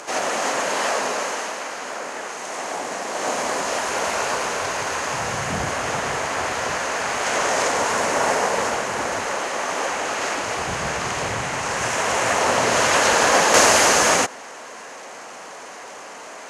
Seaside Stereo 1
Raw recording of the seaside. Edited with Audacity.